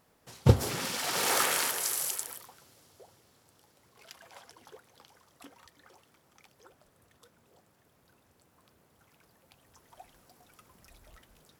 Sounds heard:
splash and splatter, liquid